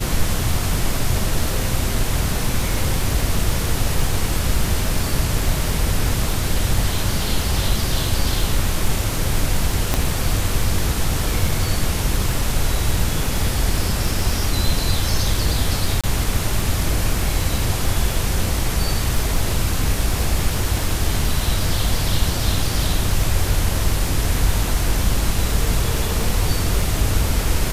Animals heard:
Black-capped Chickadee, Black-throated Green Warbler, Ovenbird